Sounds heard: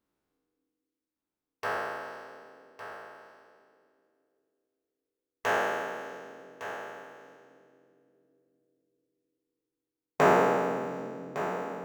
drum, percussion, musical instrument, music